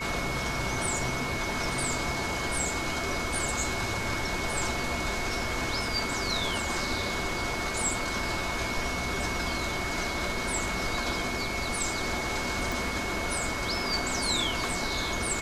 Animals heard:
Rufous-collared Sparrow, unidentified bird